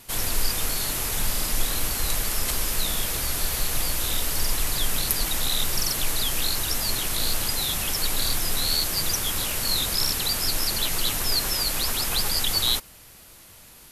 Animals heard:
Eurasian Skylark